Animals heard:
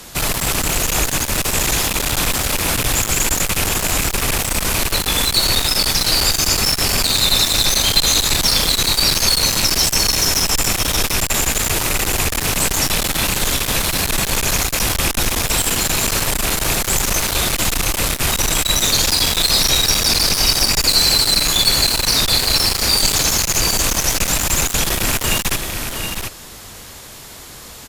Black-capped Chickadee, Hermit Thrush, Winter Wren